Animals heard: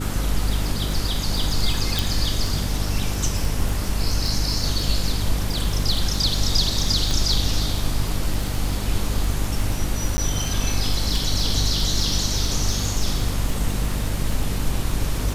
Black-throated Green Warbler, Chestnut-sided Warbler, Mourning Warbler, Ovenbird, Red-eyed Vireo, Wood Thrush